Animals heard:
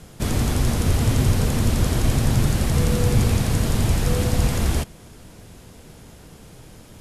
Mourning Dove